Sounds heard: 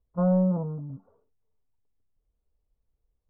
wind instrument and woodwind instrument, musical instrument, music